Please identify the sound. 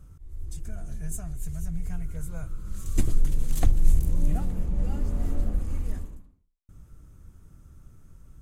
The idiot in the other lane decides to give it a go, even though he/she quite clearly saw our truck coming out of the hospital parking lot. Hey, who says a 68 year old can't drive! This grandpa still has the mentality, flexibility, and reflexes of your average fit teenager these days
motor, screech, idiotic, tires, hospital, car, person, fault, truck, accident, idiot